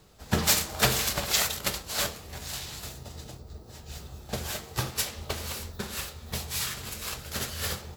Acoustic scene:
restroom